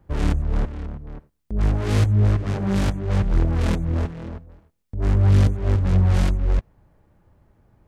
Subtle Sweeper-140bpm
sounds, 8-bit, loops, samples, synth, drums, hit, drum, game, music, video, digital, loop, sample, chords, awesome, melody, synthesizer